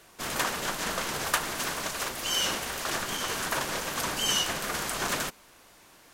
Rain in my backyard